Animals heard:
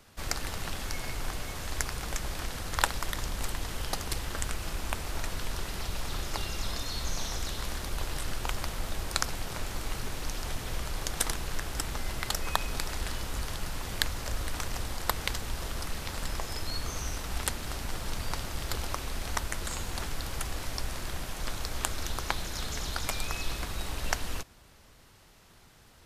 Black-throated Green Warbler, Hermit Thrush, Ovenbird